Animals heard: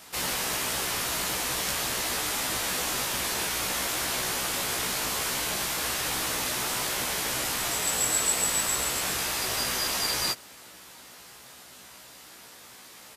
Blackpoll Warbler, Yellow-rumped Warbler